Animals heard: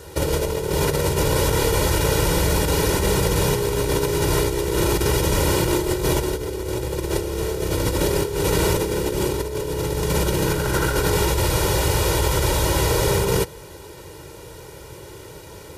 Downy Woodpecker